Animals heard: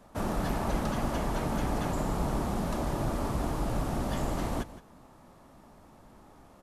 Northern Cardinal, Red-bellied Woodpecker